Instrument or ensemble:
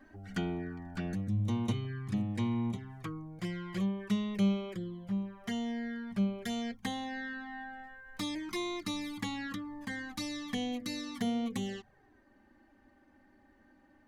acoustic guitar